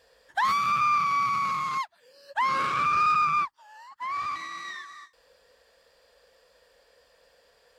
Girl Screaming
Young woman screaming as loud as possible
agony, scary, Woman, yell